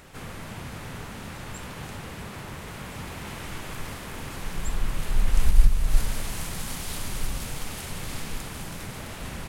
Wind-Gusts-late-autumn
Field recording in late autumn, New England, during 20+ MPH wind gusts. Pine forest.
autumn, field-recording, forest, gust, gusting, gusts, pine, wind